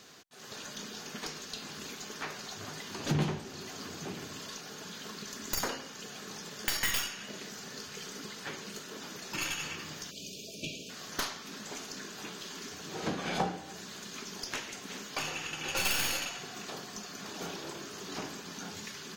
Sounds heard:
cutlery dishes, footsteps, running water, wardrobe drawer open close